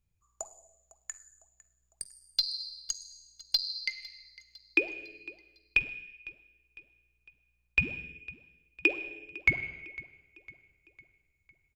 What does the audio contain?
Electronic water drop
Simulated water drops made on Korg EMX1, noise cancellation and edited through Audacity
drop, electronic, fx, water